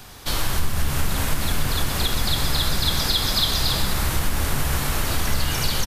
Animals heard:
Ovenbird